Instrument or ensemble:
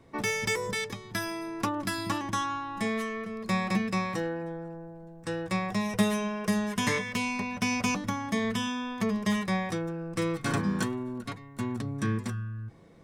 acoustic guitar